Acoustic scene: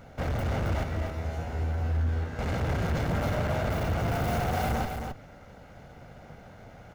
subway